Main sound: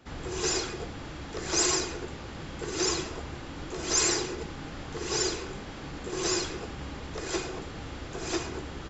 slide rail